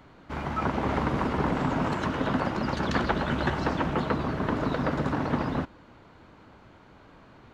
Excavator Departing
A stereo field-recording of a steel tracked 6 ton excavator traveling along a gravelly farm track whilst dangling a selection of buckets. From left to right (below the mics throughout), at 4:00 it turns to it's left away from the mics 4:40 a 90° left on to tarmac before loading on a low loader.Rode NT-4 > Fel battery pre-amp > Zoom H2 line-in.